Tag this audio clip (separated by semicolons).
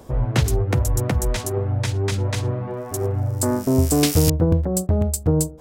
122-bpm; beat; drum; drum-loop; improvised; loop; percussion; rhythm; rhytmic